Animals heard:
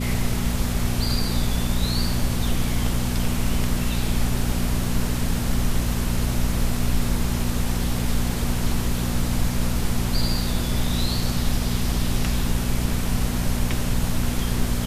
Eastern Wood pewee, Ovenbird, Scarlet Tanager